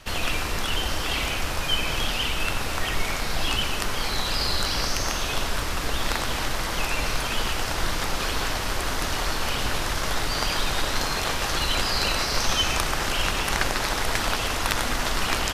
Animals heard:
American Robin, Black-throated Blue Warbler, Eastern Wood pewee, Red-eyed Vireo